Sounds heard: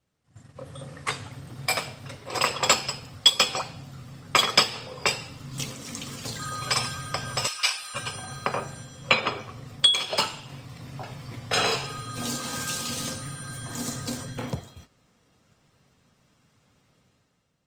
cutlery dishes, phone ringing, running water